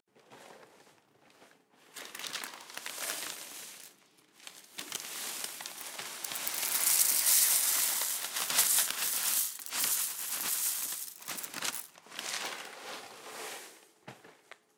Cereales-Versees dans unbol
Putting cereals in a bowl recorded on DAT (Tascam DAP-1) with a Rode NT4 by G de Courtivron.
cereals, corn, flakes